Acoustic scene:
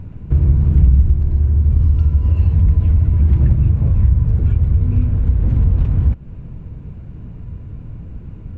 car